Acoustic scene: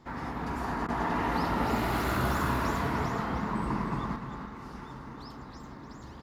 residential area